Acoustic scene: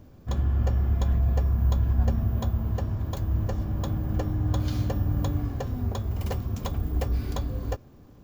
bus